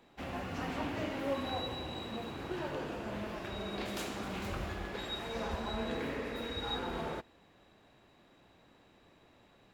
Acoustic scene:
subway station